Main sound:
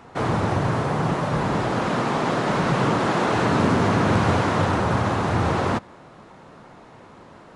wind